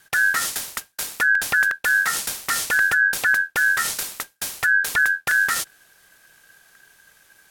dubstep loop 140BPM 1
140, loop, kick, dubstep, BPM, snare, hat, hi